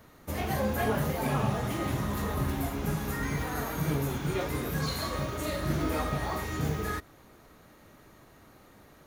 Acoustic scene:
cafe